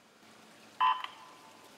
Field recording of a swimming match start beep